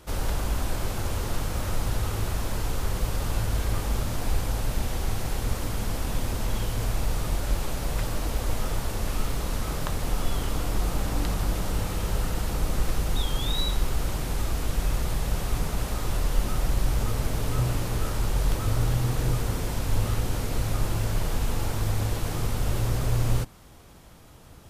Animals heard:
American Crow, Eastern Wood pewee